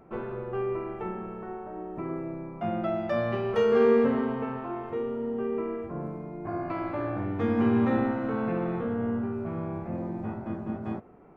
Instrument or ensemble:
solo piano